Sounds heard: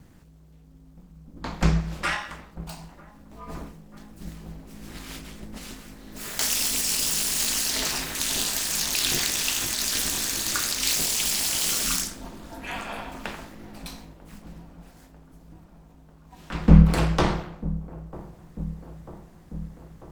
door open close, light switch, running water